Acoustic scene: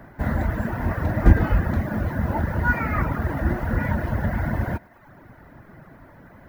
residential area